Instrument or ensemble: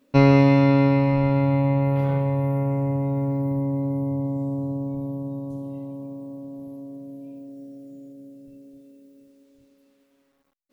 harpsichord